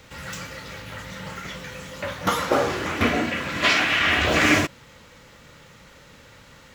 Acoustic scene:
restroom